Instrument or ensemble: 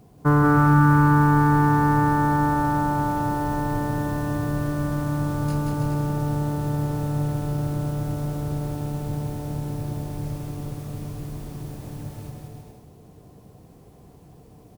grand piano